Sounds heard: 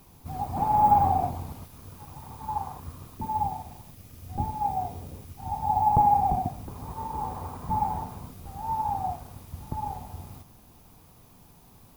bird, wild animals, animal